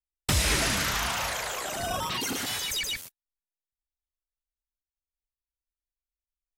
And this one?
Radio Imaging Element
Sound Design Studio for Animation, GroundBIRD, Sheffield.
bed, imaging, radio, splitter, sting, wipe